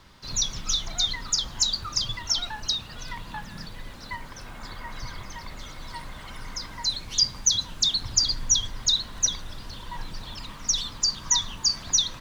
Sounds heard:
chirp and tweet, bird, wild animals, animal, bird vocalization and bird call and bird song